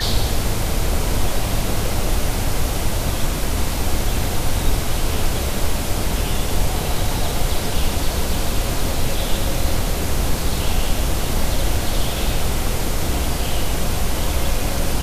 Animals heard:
Ovenbird, Red-eyed Vireo